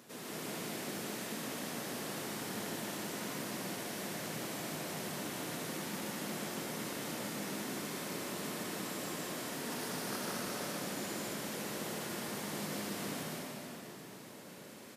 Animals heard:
Brown Creeper